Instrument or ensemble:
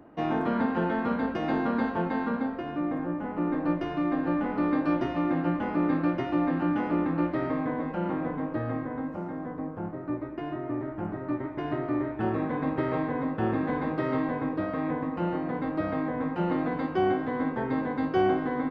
solo piano